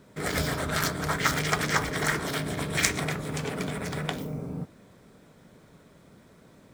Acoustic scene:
restroom